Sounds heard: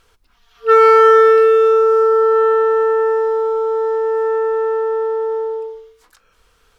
wind instrument and woodwind instrument, musical instrument, music